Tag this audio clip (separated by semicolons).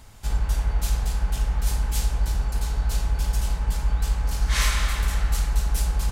engine; field-recording; locomotive; machine; sound-effect; train